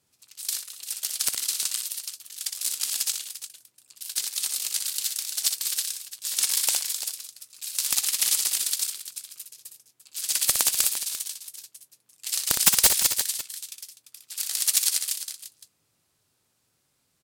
FX WOODEN SNAKE TOY SHAKING
Wooden snake toy, shaking it around, makes a rattling percussive effect. Recorded with a Tascam DR-40
shake, toy